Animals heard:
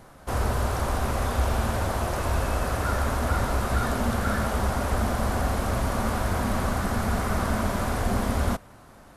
American Crow